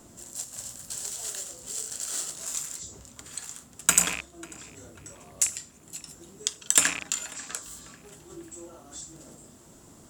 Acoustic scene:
kitchen